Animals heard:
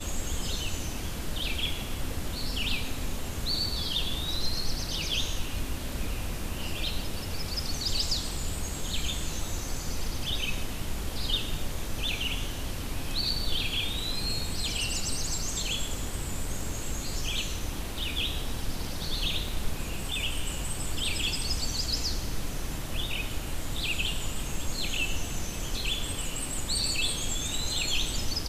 Black-and-white Warbler, Black-throated Blue Warbler, Chestnut-sided Warbler, Eastern Wood pewee, Red-eyed Vireo